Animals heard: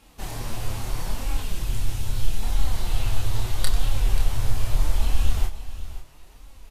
Ovenbird, Red-eyed Vireo